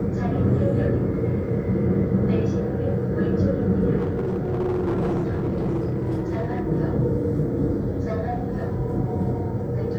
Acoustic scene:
subway